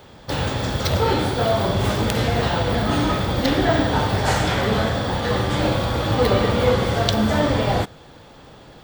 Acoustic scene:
cafe